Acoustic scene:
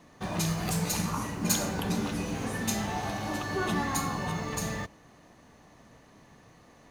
restaurant